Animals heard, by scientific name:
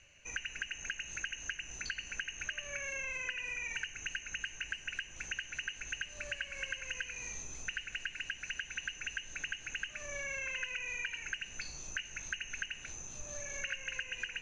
Dendropsophus nanus, Leptodactylus podicipinus, Physalaemus albonotatus